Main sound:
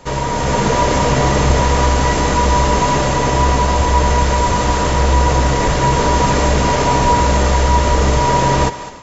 fan